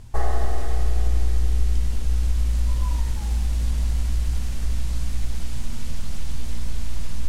springmic pophifi
My first experimental attempt at creating impulse responses using a balloon and impact noises to create the initial impulse. Some are lofi and some are edited. I normalized them at less than 0db because I cringe when I see red on a digital meter... after reviewing the free impulse responses on the web I notice they all clip at 0db so you may want to normalize them. They were tested in SIR1 VST with various results. Recorded with "magic microphone", China's slave labor answer to the spring reverb, courtesy of Walmart, where some of the lofi impulses were actually recorded.
convolution, free, impulse, ir, response, reverb, spring, vintage